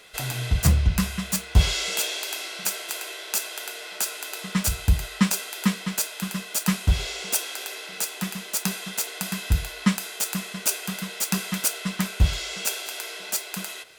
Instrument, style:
drum kit, jazz